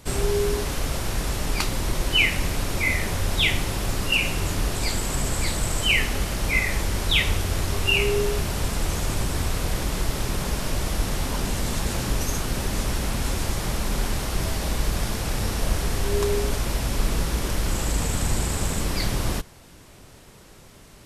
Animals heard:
Streaked Saltator, White-tipped Dove, Yellow-faced Grassquit